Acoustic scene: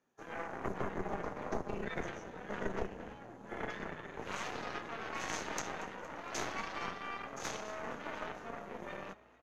cafe